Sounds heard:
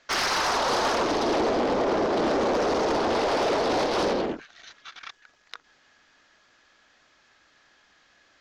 wind